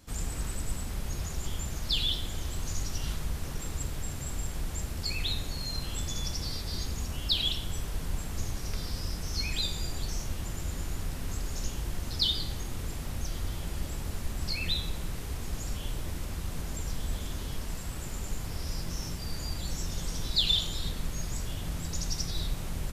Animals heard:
Black-capped Chickadee, Black-throated Green Warbler, Blue-headed Vireo